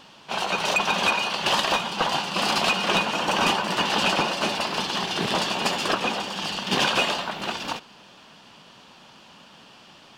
Trolley empties slower
Walking along an uneven Pavement with a Metal Shopping Trolley containing Bottles and Cans for re.cycling.
Bottles, Cans, Noisy